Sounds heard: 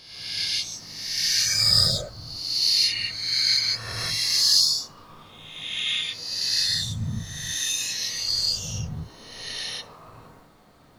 bird vocalization and bird call and bird song, bird, wild animals, animal